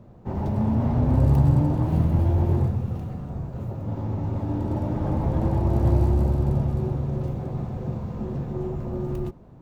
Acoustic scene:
bus